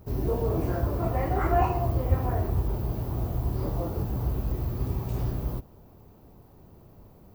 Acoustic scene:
residential area